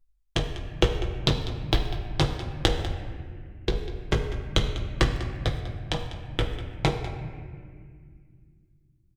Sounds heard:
walk and footsteps